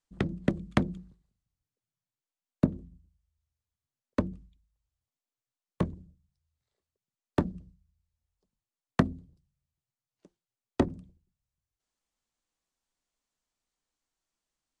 boat footsteps running hard Current
Meant to be footsteps on a boat, it's actually just pounding boots on a five-gallon plastic jug of water. This is a harder version with more clicky transients.
steps, gallon, shoe, foley, 5gallon, footsteps, walking, jug, fiberglass, footstep, step, handling, plastic, waterbottle, deep, walk, waterjug, boat